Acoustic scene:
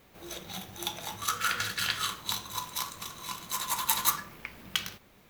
restroom